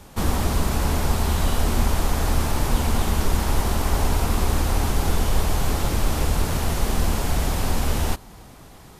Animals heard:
Hermit Thrush